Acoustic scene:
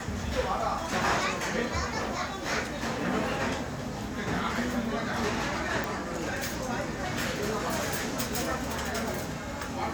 restaurant